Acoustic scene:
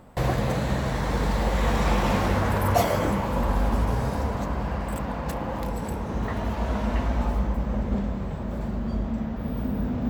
street